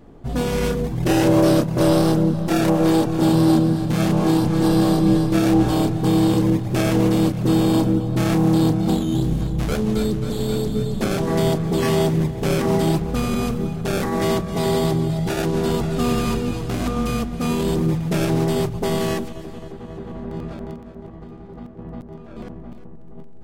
Script Node I.a
Self-contained node pulled from an unfinished script; programmatically generated in late 2012.
glitch, minimal-dub, scripted